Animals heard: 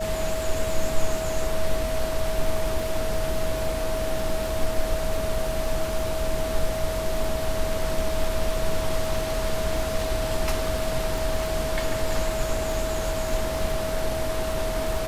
Black-and-white Warbler